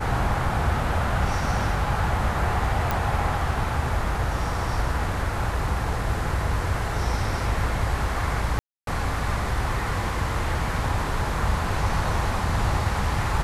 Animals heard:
Gray Catbird